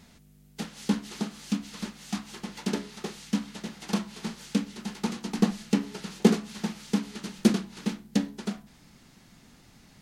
Sound of vintage Lefima metal Snare with metal brushes and wood-tip sticks. Equipped with Remo Legacy LA on top and Remo Ambassador Weather King on bottom side. Sorry for the 50Hz-hum!